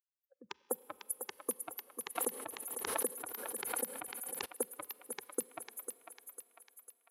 TR-606 (Modified) - Series 1 - Beat 04
Beats recorded from my modified Roland TR-606 analog drummachine
Drum, Electronic